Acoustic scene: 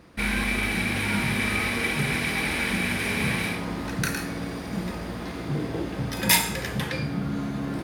cafe